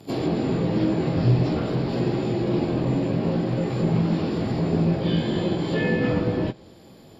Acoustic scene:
elevator